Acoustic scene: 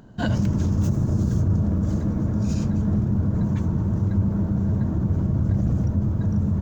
car